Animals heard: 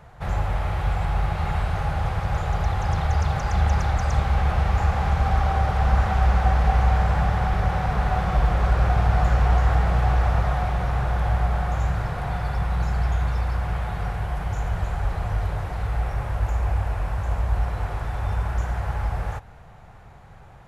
Common Yellowthroat, Northern Cardinal, Ovenbird